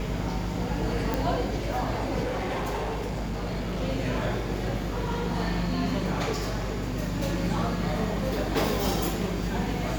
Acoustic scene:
cafe